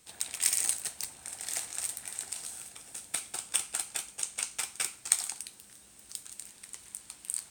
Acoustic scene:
kitchen